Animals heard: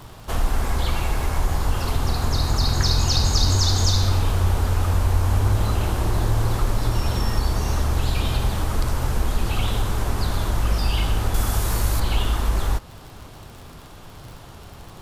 Black-throated Green Warbler, Ovenbird, Red-eyed Vireo